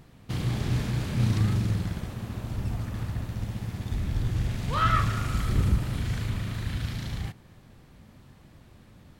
snowmobile approach from far distant pull up pass medium speed
snowmobile, approach, up, pass, distant, pull, speed, medium, far